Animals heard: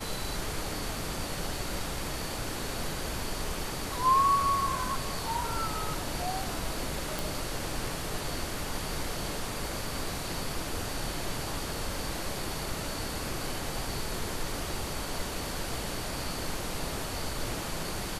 Common Potoo